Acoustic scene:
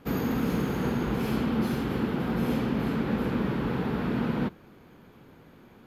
subway